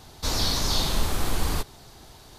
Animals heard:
Ovenbird, Red-eyed Vireo